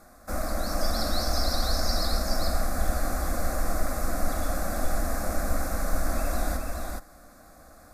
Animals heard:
Blue-headed Vireo, Common Yellowthroat, Ovenbird